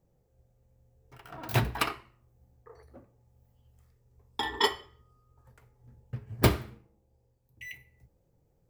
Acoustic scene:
kitchen